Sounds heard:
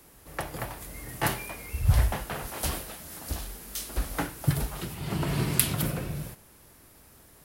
footsteps, wardrobe drawer open close